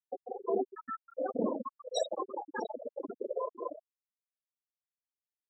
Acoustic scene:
restaurant